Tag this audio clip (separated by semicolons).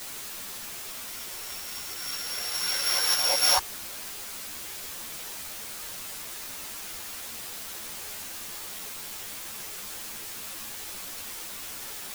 cymbal; metal; fx; echo; reverse